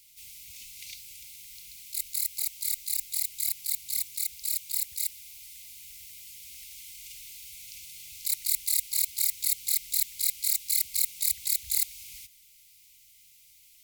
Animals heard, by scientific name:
Modestana ebneri